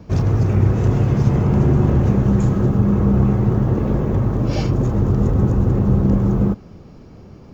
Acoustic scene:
car